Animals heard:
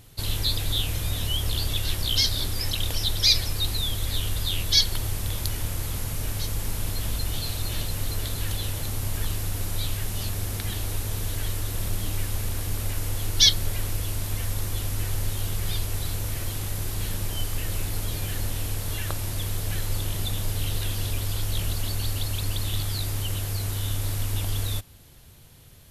Erckel's Francolin, Eurasian Skylark, Hawaii Amakihi